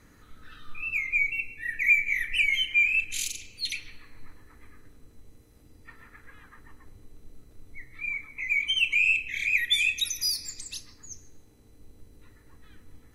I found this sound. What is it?
Early morning birdsong in Edinburgh, Scotland
This is some very early morning birdsong that I recorded out of my bedroom window at around 4 AM in Edinburgh, Scotland. Not sure what birds these are!
Recorded with TASCAM DR-05.
early, morning, birdsong, field-recording, edinburgh